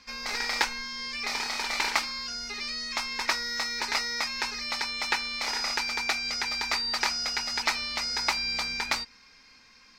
Pipe and Drum
You can hear two members of the Vale of Atholl Junior Pipeband. They played this tune in Pitlochry in October 2008, after I asked them for permission to record it. Thanks again.
AEVOX binaural microphones into iriver ihp-120.